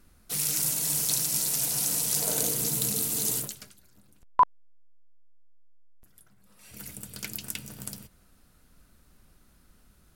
Running water from tap
catering, stereo, tap, water